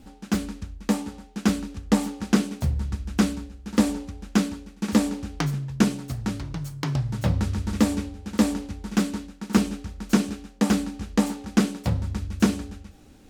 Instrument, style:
drum kit, neworleans